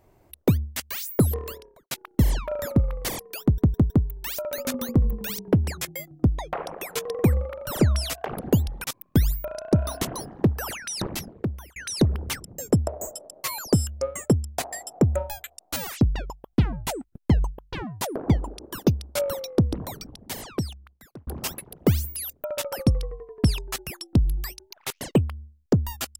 rock crushes scissors
beat, digital, electronic, fm, loop, modular, synth, synthesizer, weird